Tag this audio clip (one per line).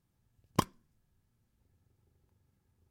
Popping
Opening
Lid